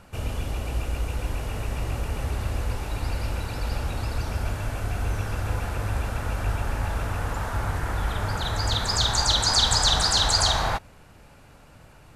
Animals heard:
Northern Flicker, Ovenbird